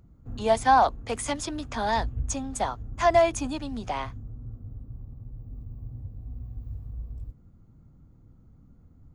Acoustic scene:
car